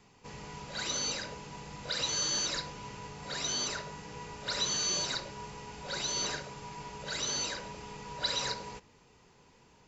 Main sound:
slide rail